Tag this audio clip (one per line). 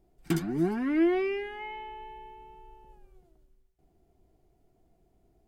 toy
cartoon
toy-guitar